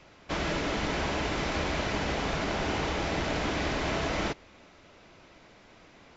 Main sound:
fan